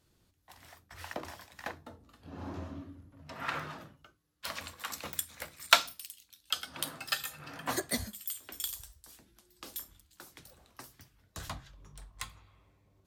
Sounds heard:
door open close, footsteps, keychain, wardrobe drawer open close